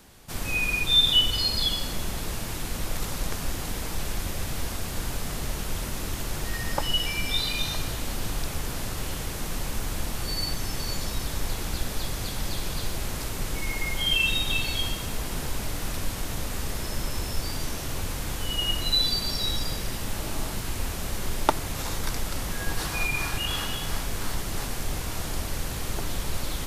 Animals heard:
Black-throated Green Warbler, Hermit Thrush, Ovenbird